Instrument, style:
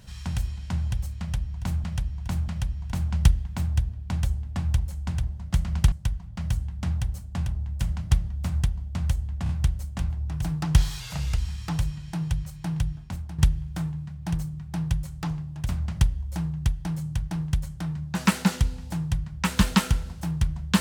drum kit, jazz